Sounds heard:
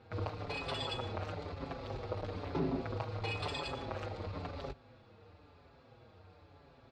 mechanisms